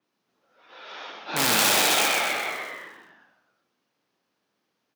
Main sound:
sigh